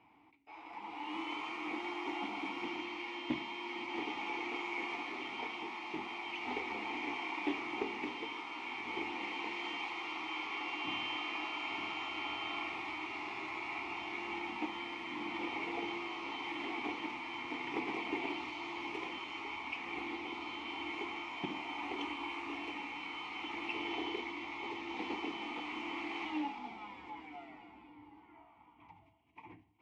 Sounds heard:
vacuum cleaner